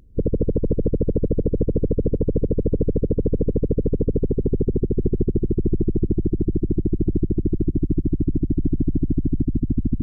ARP 2600 LFO Play
Samples recorded from an ARP 2600 synth.
More Infos:
analog, arp, arp2600, electronic, hardware, noise, sound, synth